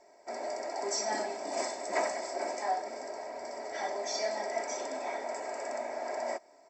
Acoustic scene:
bus